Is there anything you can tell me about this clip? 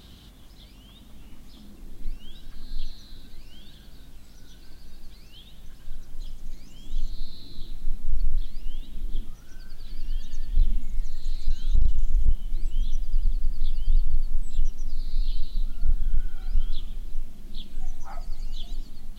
Village at morning
recorded outside of village in Czech republic by Audiotechnica condeser mic.
birds, dog, domestic, enviroment, life, morning, nature, outside, roster, street, village